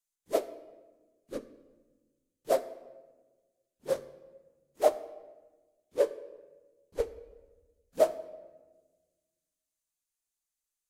Whoosh! There it is!
I recorded a thin cylinder of wood whooshing around with my Tascam DR-05. Probably the best whoosh you'll ever get. For free, that is. You're welcome.